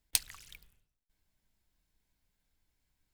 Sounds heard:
splash and splatter, liquid